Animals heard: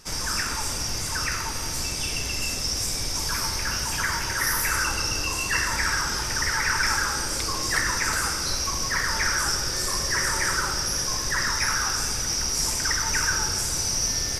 Cinereous Tinamou, Thrush-like Wren